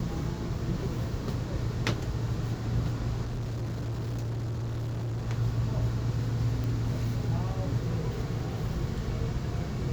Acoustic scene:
subway